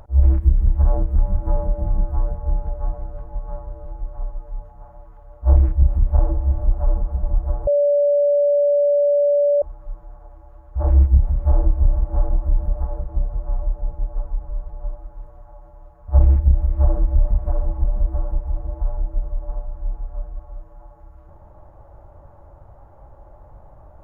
90 bpm C Key Low Bass
90, beat, bpm, C, delay, distortion, electronic, experimental, hard, key, loop, rhythmic, techno